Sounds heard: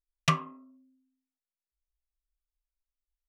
snare drum, drum, percussion, musical instrument, music